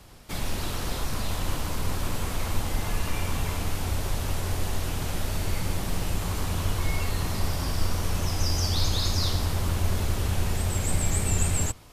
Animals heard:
Black-and-white Warbler, Black-throated Blue Warbler, Chestnut-sided Warbler, Ovenbird, Wood Thrush